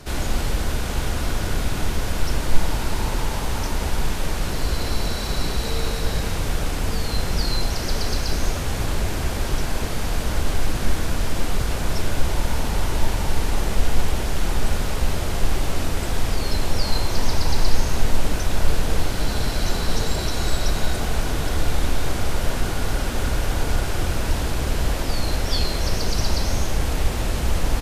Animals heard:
Black-throated Blue Warbler, Pine Warbler